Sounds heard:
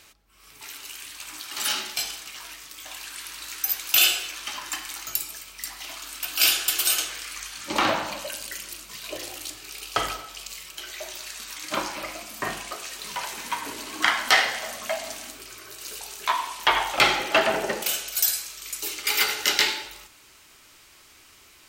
cutlery dishes, running water